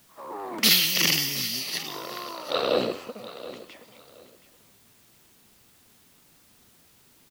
very.weird.sleep.sounds
Four seconds of some very strange sounds I made when sleeping. Recorded by the Android phone alarm clock app "Sleep as Android". It records your sleep to analyze how much sleep you get and how deeply you sleep.
sleep, strange, whipsaw